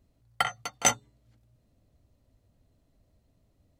Utensil Hit FF383
Utensil hitting hard surface hits twice
hard, Utensil, surface